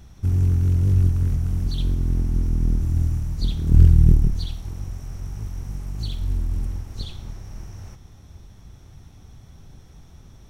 This is a recording of a single hummingbird feeding in a cluster of bee-balm. At first the bird's wing-beats are very quiet, blending in with the background ambiance.
The sound of the wing-beats increases and diminishes as the bird hovers and feeds at different flowers in the cluster. There are rustling sounds as its wings brush against leaves. All of this takes place within about 2 feet of the microphone.
From around 46 to 52 seconds the bird is directly in front of the microphone, looking at it as if to see if it was some sort of flower.
This was recorded using an M-Audio Microtrack hanging from a string, using the "T" stereo mic that is standard with the unit.